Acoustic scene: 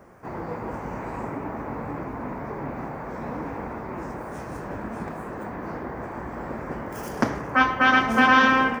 subway station